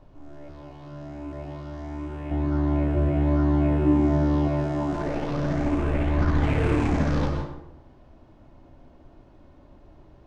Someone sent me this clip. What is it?
This sample was created in Ableton Live 9 using various synths and layering.